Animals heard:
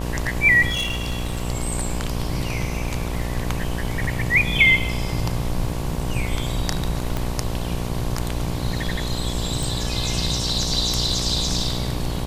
Bay-breasted Warbler, Black-throated Blue Warbler, Ovenbird, Rose-breasted Grosbeak, Veery, Wood Thrush